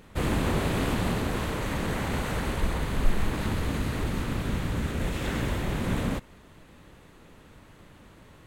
porto 19-05-14 quiet to moderate waves on sand and rock beach close recording
Quiet day, close recording of the breaking waves.